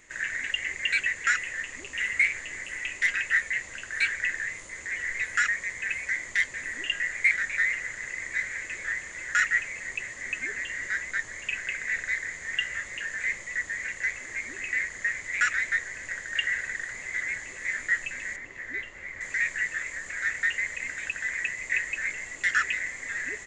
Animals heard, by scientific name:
Boana bischoffi, Leptodactylus latrans, Sphaenorhynchus surdus